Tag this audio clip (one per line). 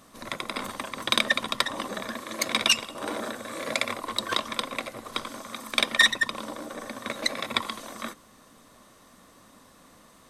close
coffee
creak
creaky
foley
griding
grinder
loop
mechanism
rodeNTG4
rusty
small
squeak
squeaking
squeaky
turning
wheel
zoomH5